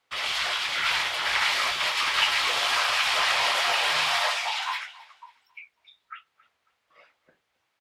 I needed a sound of running water into a bathtub from outside a closed door. Recorded with a Zoom H2 while I ran the water into my bathtub. This sound was used in a production of "Boys Next Door"